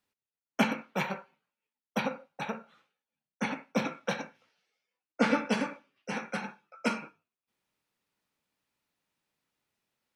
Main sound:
cough